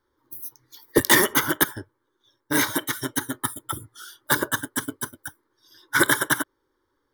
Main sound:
cough